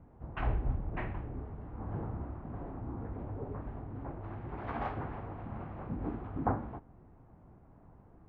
quiet hall with plastic doors and russian voices
Quiet hall with some voices, footsteps and plastic doors
stairs, steps, russia, doors, footsteps, hall, staircase